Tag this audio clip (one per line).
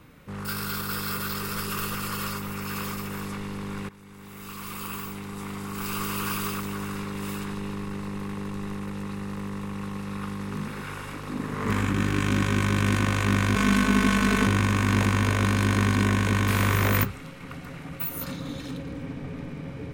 senseo
coffee
gargle
machine